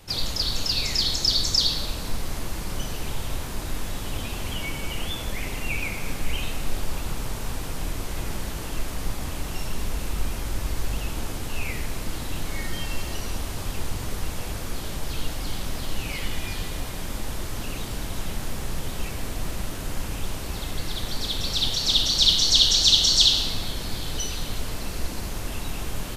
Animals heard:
Ovenbird, Rose-breasted Grosbeak, Veery, Wood Thrush